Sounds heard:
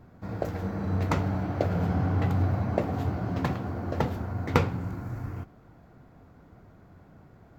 footsteps